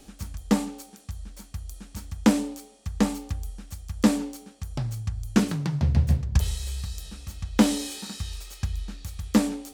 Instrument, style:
drum kit, rock